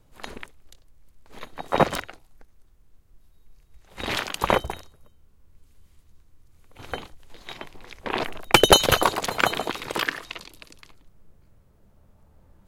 SFX Stone Calcit DeadSea Movement #1-165
glassy stones slightly moving